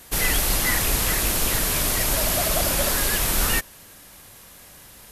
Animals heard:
Erckel's Francolin, Wild Turkey